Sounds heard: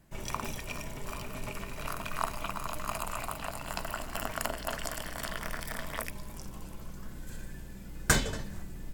boiling, liquid